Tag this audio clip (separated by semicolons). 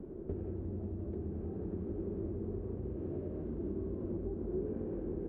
Voices; Skyline; Perspective; Close; ity; Traffic; Distant